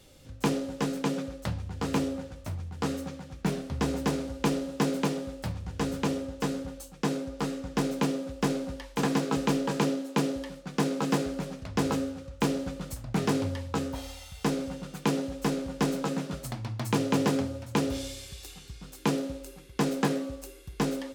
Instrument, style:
drum kit, latin